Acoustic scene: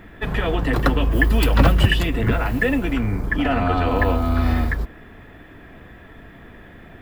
car